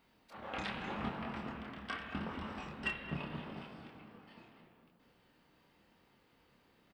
building collapse01 distant ceramic
made by recording emptying a box of usb cables and various computer spares/screws onto the floor then slowing down.. added bit of reverb
building, collapse, rubble